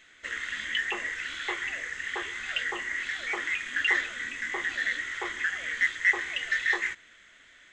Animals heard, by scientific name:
Boana bischoffi, Boana faber, Leptodactylus latrans, Physalaemus cuvieri, Scinax perereca, Sphaenorhynchus surdus